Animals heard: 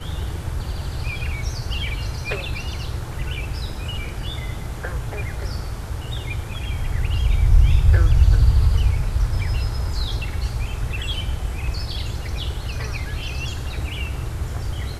American Robin, Common Yellowthroat, Eastern Towhee